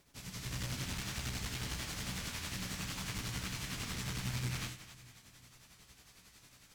About five and a half minutes of mixed rain and thunder.
Some guy yells in the distance at the beginning, mostly clean.
field-recording, rain, thunder